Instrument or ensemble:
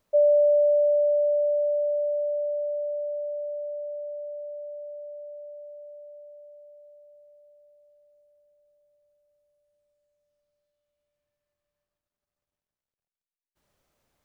vibraphone